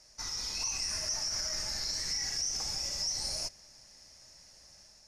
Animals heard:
Black-tailed Trogon, Buff-throated Woodcreeper, Dusky-capped Greenlet, Hauxwell's Thrush, Paradise Tanager, Plumbeous Pigeon, Spot-winged Antshrike, Thrush-like Wren